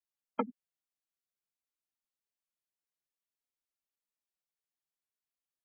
Stone On Water 02
water, Waves, Nature, Rock